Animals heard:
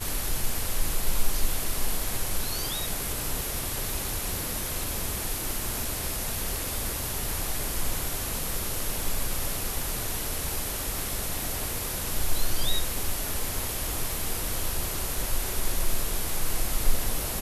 Hawaii Amakihi